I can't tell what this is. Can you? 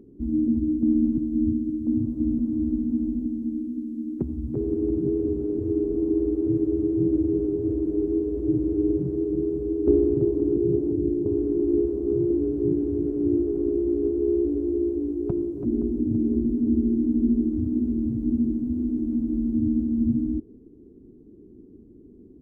Sonaresque background theme
atmospheric, background, signal, sonar